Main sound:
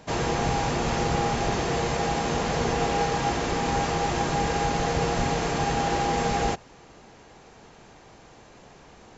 fan